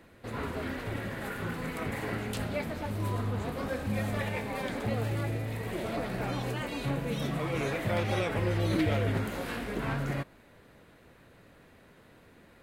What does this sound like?
Feira de Chantada, Lugo
Walking over the fair-market of Chantada (Lugo) in the morning.
ambient, binaural, fair-market, field-recording, galicia, soundscape, walking